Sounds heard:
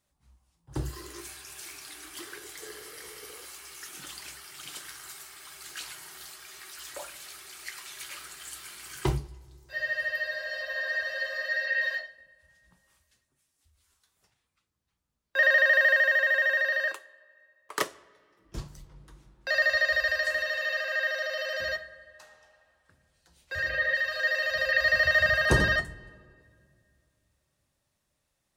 bell ringing, door open close, running water